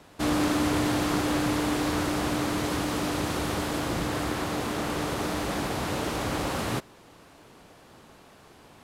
Taken in front of the church on Ilovik, a small Croatian island. It was a windy night, so you can hear wind noise, despite a dead cat.